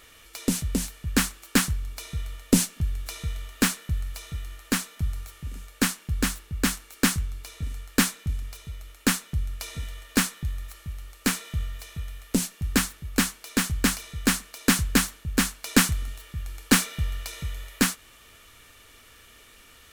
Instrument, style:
drum kit, latin